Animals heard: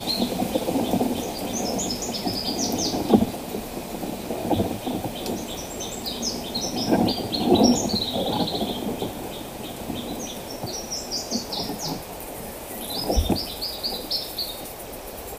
Brown Woodland-Warbler